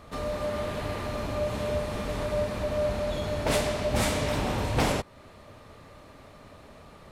The following audios have been recorded at a bus and train station at Gandia (Valencia). They have been recorded late in the afternoon on the month of december.
movement, bus, Train, travel, travelling, walking, talking, Valencia, coach, crowd